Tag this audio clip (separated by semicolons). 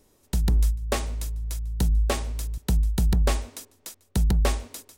102; bass; beat; bpm; break; breakbeat; club; dance; drum; hard; hip; hit; hop; old; punch; sample; sequence; skool; thump